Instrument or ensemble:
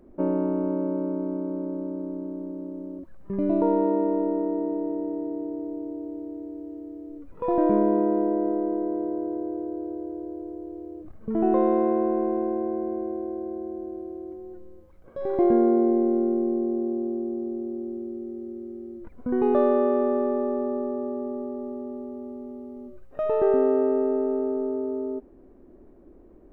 electric guitar